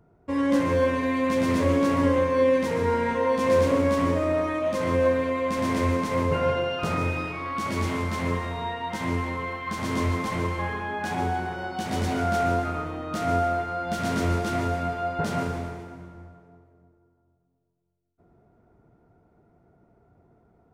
Path of a Warrior (Remake)
Ost, Game, Anime, Sound, Movie, Soundtrack